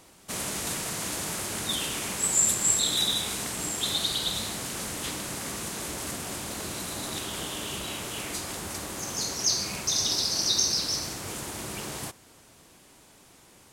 20190626.still.forest.099
Starts with callings from a common chaffinch, crow squawking, murmur of leaves, and some insects. EM172 Matched Stereo Pair (Clippy XLR, by FEL Communications Ltd) into Sound Devices Mixpre-3. Recorded near El Roblón de Estalaya, a remarkably old Oak in N Spain (Palencia province)
birds, nature